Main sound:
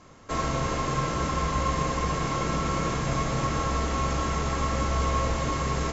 fan